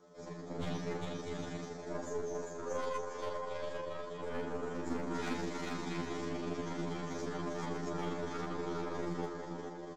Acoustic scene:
elevator